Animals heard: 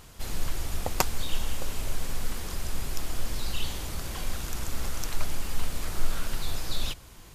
Ovenbird, Red-eyed Vireo